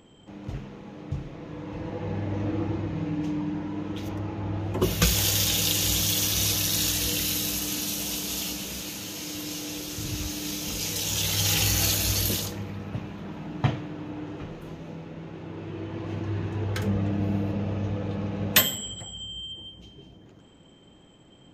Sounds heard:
footsteps, microwave, running water